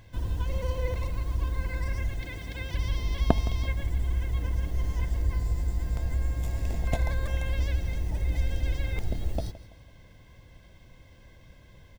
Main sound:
mosquito